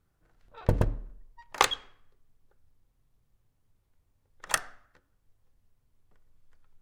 House Door Lock And Close Interior
House door lock and closed. Recorded using an Oktava MK012 and Marantz PMD661 recorder.
close, closing, door, doors, house, lock, opening, wooden